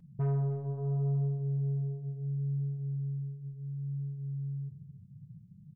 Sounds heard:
bass guitar, guitar, plucked string instrument, musical instrument, music